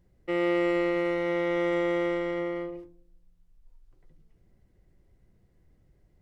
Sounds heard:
bowed string instrument, musical instrument, music